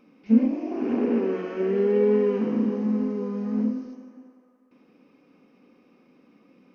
Sad Lonely Ghost Crying
Are You sure there are no sad lonely ghosts? There are! Have mercy and give them a download (hug) so that they can be happy again in a song.
ghost, thrill